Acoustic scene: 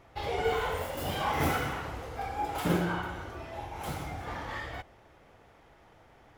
restaurant